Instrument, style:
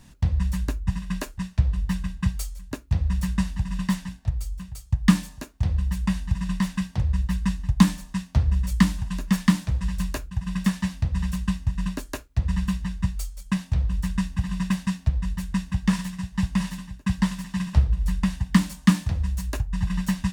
drum kit, latin